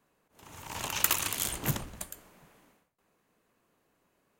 Raw sound of short umbrella opening in normal velocity, recorder with tascam dr07
clockworth, close, closing, mechanic, mechanism, metal, open, opening, rain, umbrella